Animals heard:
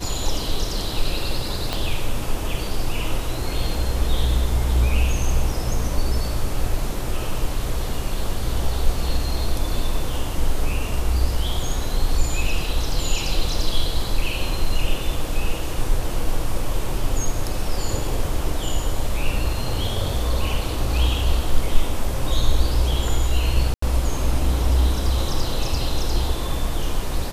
Black-capped Chickadee, Brown Creeper, Eastern Wood pewee, Ovenbird, Pine Warbler, Scarlet Tanager